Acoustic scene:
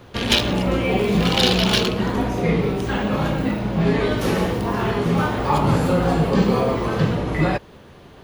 cafe